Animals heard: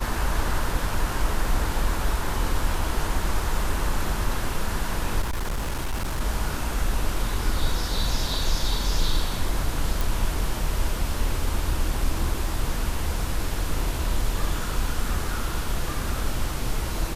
Ovenbird